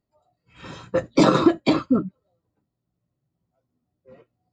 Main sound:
cough